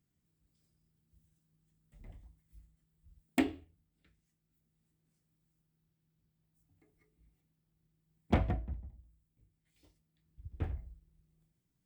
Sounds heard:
footsteps, wardrobe drawer open close